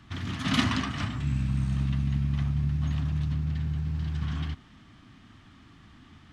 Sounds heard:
truck, motor vehicle (road), vehicle